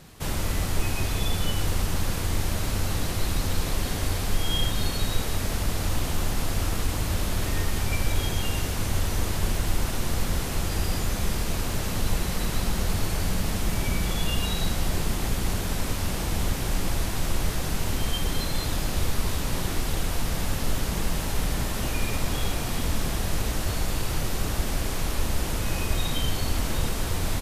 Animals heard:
Hermit Thrush, Yellow-rumped Warbler